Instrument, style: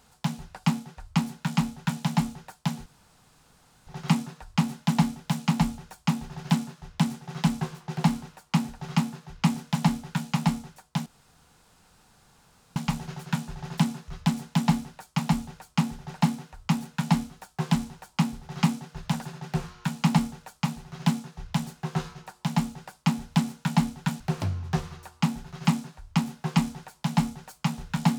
drum kit, neworleans